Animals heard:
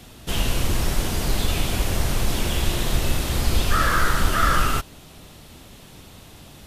American Crow, Red-eyed Vireo